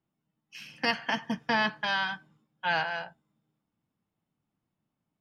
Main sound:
laughter